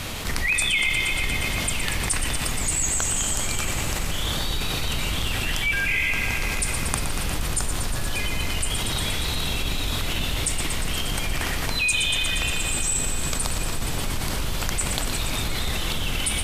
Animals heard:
Bay-breasted Warbler, Eastern Chipmunk, Rose-breasted Grosbeak, Veery, Wood Thrush